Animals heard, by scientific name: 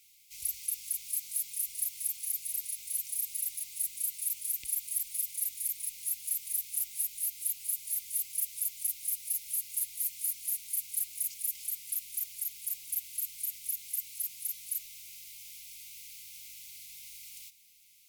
Pholidoptera stankoi